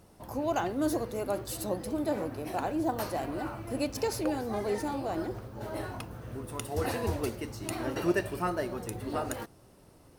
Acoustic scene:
crowded indoor